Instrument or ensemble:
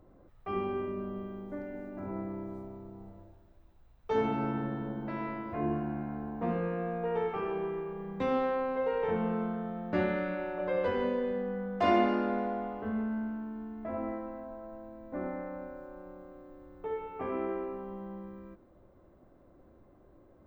solo piano